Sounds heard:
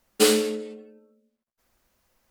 snare drum, drum, percussion, musical instrument, music